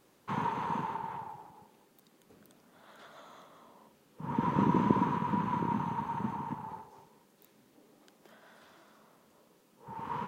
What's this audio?
MySounds GWAEtoy Blowing
field, TCR